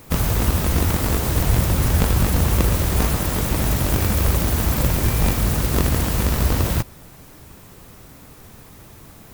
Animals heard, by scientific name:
Chorthippus apricarius